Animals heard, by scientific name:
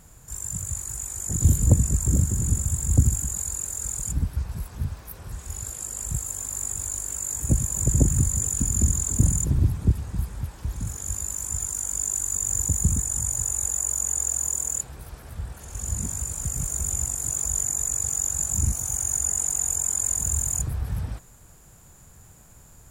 Tettigonia cantans